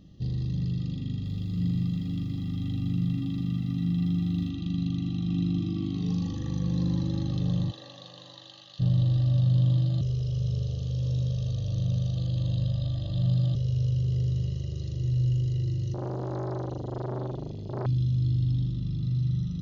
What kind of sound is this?
Tibetan Chant stretched
Tibetan chant played at half speed. This creates a very low pitched grating sound that can't be heard at normal speed. This is most likely a result of the phenomenon of throat singing which involves sustaining multiple pitches at once.